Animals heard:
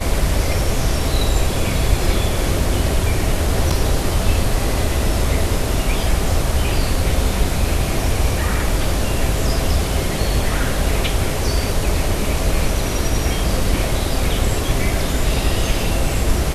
Song Sparrow, unidentified bird